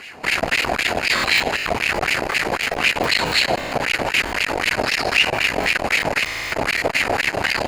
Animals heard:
Eastern Wood pewee, Red-eyed Vireo